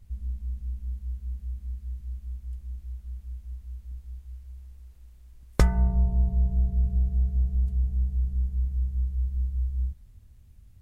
Deep bell
Several hits on a wok pan lid produced these low pitched metallic rings that were interesting to me. I used a soft foam insulation piece to hit the lid and recorded it with a Zoom H5.
bass, bell, deep, gong, hit, low, metal, metallic, percussion